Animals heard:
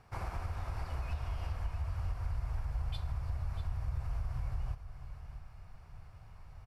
Red-winged Blackbird